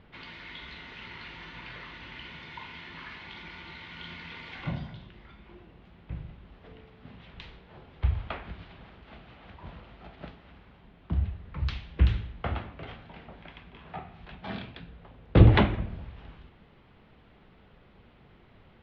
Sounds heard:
door open close, footsteps, running water